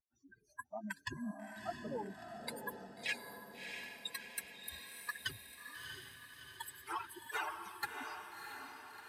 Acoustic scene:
restaurant